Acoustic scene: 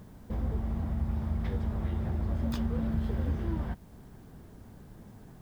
bus